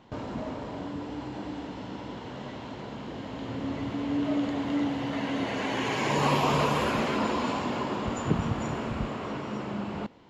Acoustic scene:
street